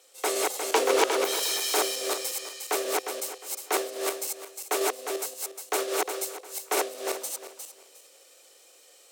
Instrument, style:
drum kit, rock